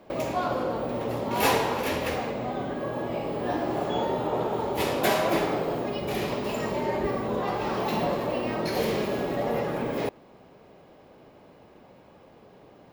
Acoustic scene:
cafe